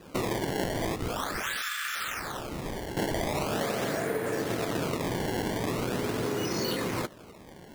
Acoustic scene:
subway station